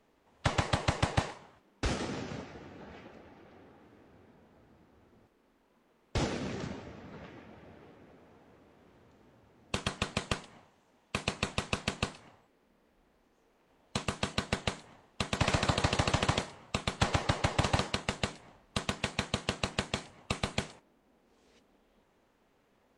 Real explosions Real gunshots
On board rode stereo mic of a camera, recording explosive ambush followed by ak47 shots and mortar bombs.
Real recording salvaged from a hidden camera on location of the ambush.
Recorded using Rode stereo mic.
ak47, army, artillery, bomb, boom, bullet, Explosion, fight, firing, grenade, gunfire, gunshots, kill, launch, launcher, live-fire, machine-gun, military, militia, missile, mortar, projectile, real, rocket, shoot, shooting, war, weapon